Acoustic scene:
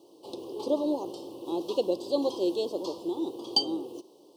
restaurant